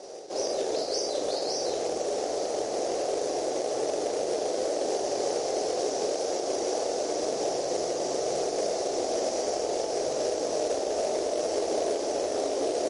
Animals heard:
Common Yellowthroat